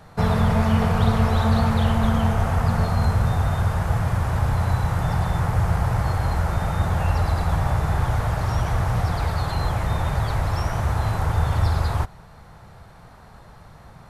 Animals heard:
American Goldfinch, Black-capped Chickadee, Purple Finch